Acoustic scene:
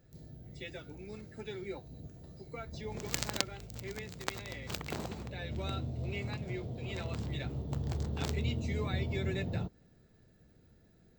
car